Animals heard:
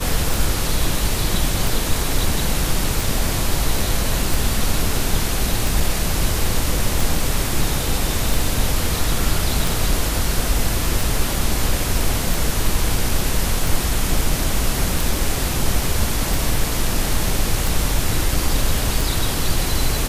Common Yellowthroat, Red Crossbill, Winter Wren